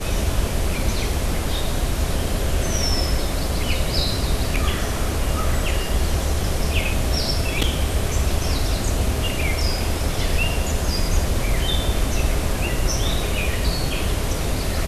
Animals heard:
Gray Catbird, Red-winged Blackbird